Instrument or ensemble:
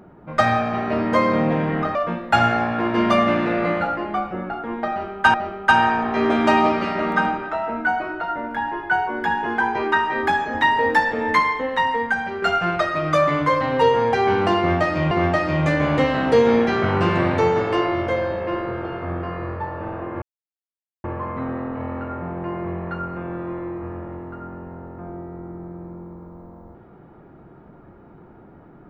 solo piano